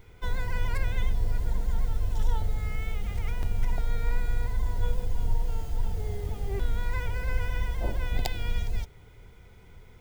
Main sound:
mosquito